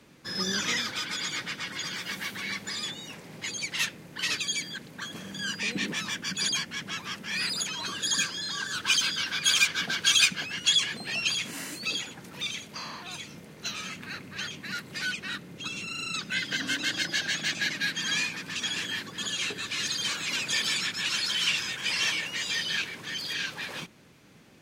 20160302 14.bird.colony
Bird screechings near a colony of Phalacrocorax magellanicus + Sea Lion growling (0:17) + some talk and breaking waves. Recorded near an island on Beagle Channel near Ushuaia (Tierra del Fuego, Argentina) using Soundman OKM capsules into FEL Microphone Amplifier BMA2, PCM-M10 recorder.